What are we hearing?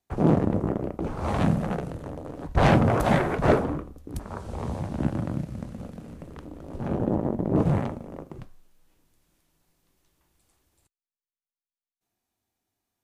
Scratching on a chair